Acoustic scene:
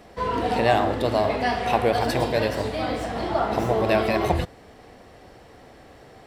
cafe